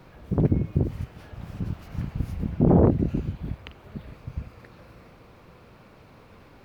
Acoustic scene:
residential area